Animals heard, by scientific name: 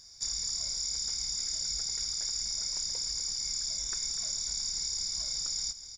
Physalaemus cuvieri